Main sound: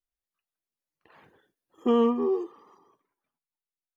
sigh